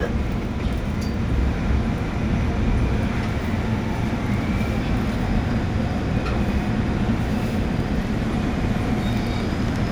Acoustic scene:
subway